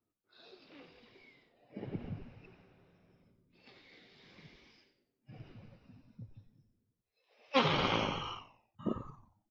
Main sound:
sniff